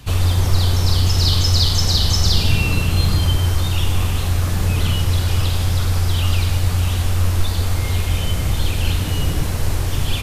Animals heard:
Hermit Thrush, Ovenbird, Red-eyed Vireo